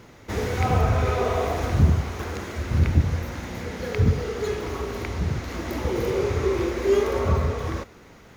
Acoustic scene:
subway station